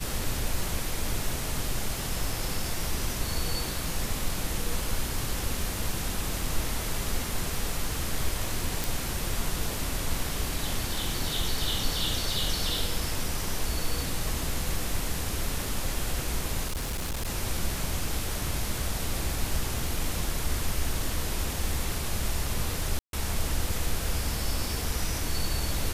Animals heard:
Black-throated Green Warbler, Ovenbird